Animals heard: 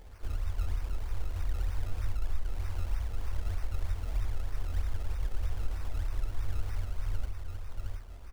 Hermit Thrush, Ovenbird, Red-eyed Vireo